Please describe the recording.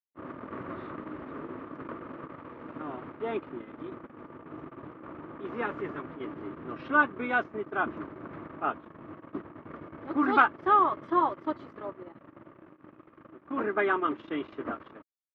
110819-enter to the center of hamburg
19.08.2011: twentieth day of ethnographic research about truck drivers culture. Hamburg in Germany. Noise of traffic and truck engine during the entrance to the center of Hamburg.
drone, street, truck, field-recording, engine, noise, traffic